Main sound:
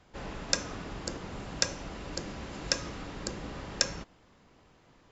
valve